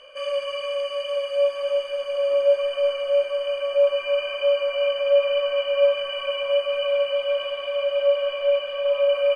lucid drone 17 rv w tail
A wet finger rubbing a rim of an empty wine glass with heavy reverb added.
Ho, ho, ho! Merry Christmas and Happy New Year 2018!
It's been a long while since I've uploaded 'Lucid Drone' sample which proved the most popular and demanded among my lot. Now here comes a newer version. Essentially this is just a sound of a wet finger rubbing the rim of an empty wine-glass. Togu Audio Line Reverb III is used heavily.
drone, Line, finger, wet, Audio, glass, reverbed, Togu, lucid